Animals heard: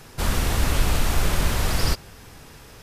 Pine Warbler, Winter Wren